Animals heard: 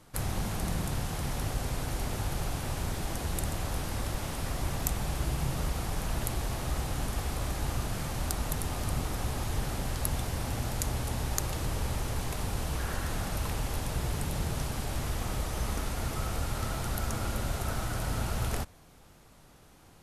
Canada Goose, Red-bellied Woodpecker